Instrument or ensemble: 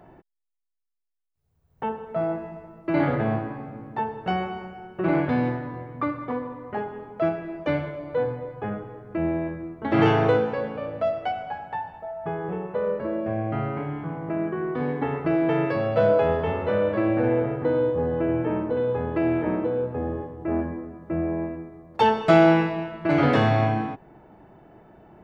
solo piano